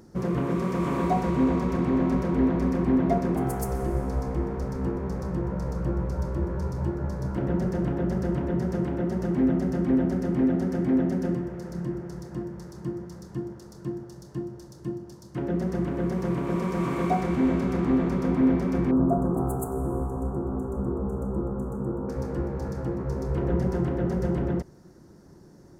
Orchestral Suspense Loop 3
Free!
120 BPM loop. Suspenseful and dramatic.